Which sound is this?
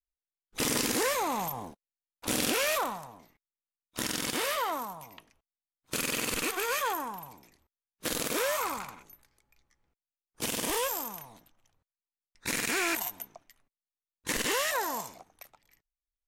Air PowerTool
Some air gun samples I've recorded in a body shop.
Recorded with a sennheiser me66 to a sounddevices 722